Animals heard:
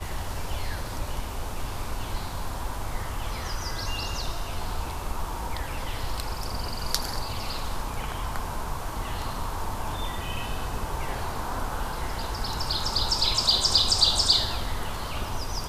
Chestnut-sided Warbler, Ovenbird, Pine Warbler, Red-eyed Vireo, Wood Thrush